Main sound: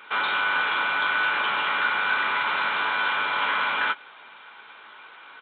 pump